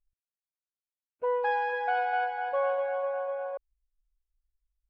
Few notes played on software synthesizer
Please check up my commercial portfolio.
Your visits and listens will cheer me up!
Thank you.
4-notes, digital, lead, mel, notes, pad, sample, soft, synth, synthesized